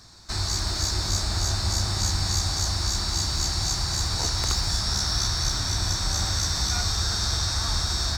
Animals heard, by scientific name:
Megatibicen pronotalis